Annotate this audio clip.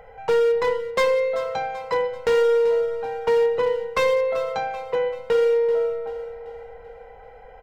Song4 PIANO2 Do 4:4 80bpms
bpm, Chord, Do, Piano, rythm